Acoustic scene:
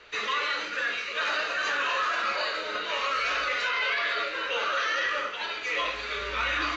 crowded indoor